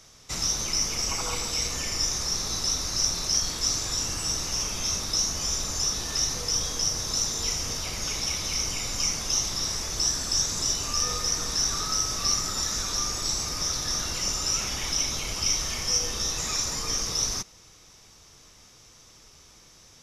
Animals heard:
Black-throated Antbird, Red-bellied Macaw, Thrush-like Wren, Undulated Tinamou, White-winged Becard, unidentified bird